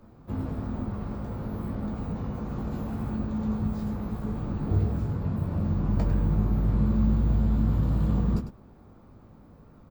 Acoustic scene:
bus